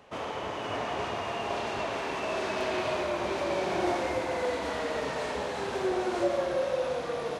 20100130.subway.station
Trains arrive and depart from San Bernardo station,in Madrid subway. Olympus LS10 internal mics
field-recording, ambiance, city, train, tube, subway, station